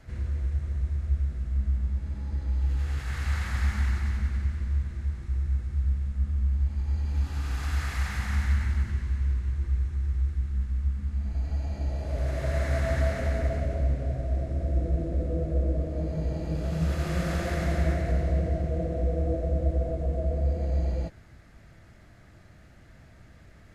Dark Ambience
A dark eerie drone made by messing around in Audacity with paulstretch.
ambience, ambient, anxious, atmosphere, creepy, dark, drama, dramatic, drone, haunted, scary, sinister, spooky, suspense, thrill